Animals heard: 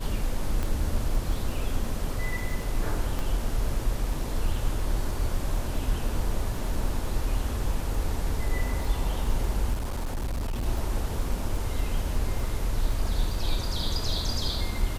Blue Jay, Ovenbird, Red-eyed Vireo